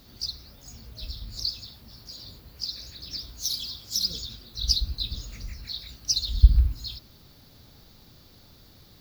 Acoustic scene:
park